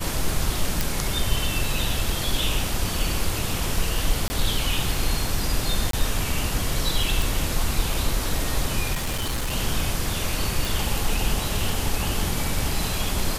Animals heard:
Hermit Thrush, Red-eyed Vireo, Scarlet Tanager